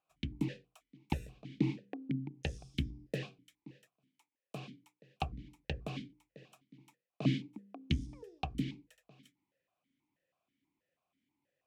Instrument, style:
drum kit, rock